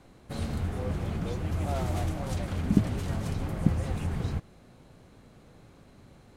airplane int cabin light calm movement settling preparing for takeoff Montreal, Canada
airplane, cabin, calm, int, light, movement, preparing, settling, takeoff